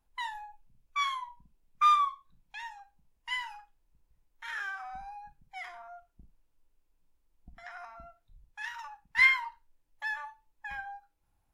dog whining 2
whine, whining, Czech, dog, CZ, Panska